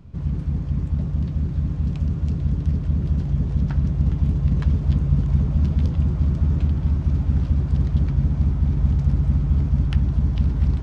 Recorded on Zoom H4N with Rode NTG-3.
The sound a vintage 1950 Ford Mercury car with v8 engine starting up, driving by slowly and shutting down twice with some background voices.